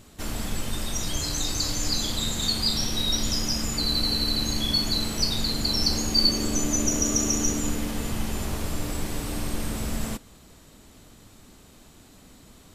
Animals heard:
Blackburnian Warbler, Golden-crowned Kinglet, Winter Wren